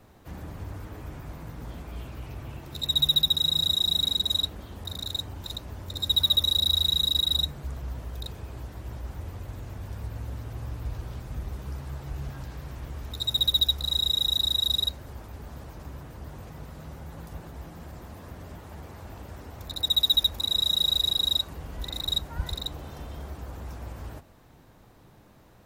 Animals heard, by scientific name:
Teleogryllus commodus